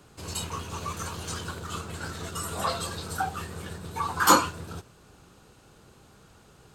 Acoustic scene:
kitchen